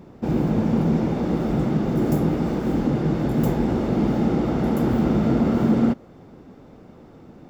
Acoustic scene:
subway